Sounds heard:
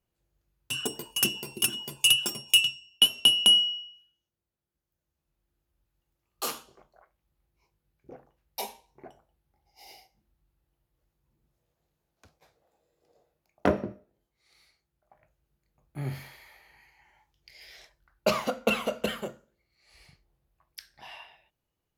cutlery dishes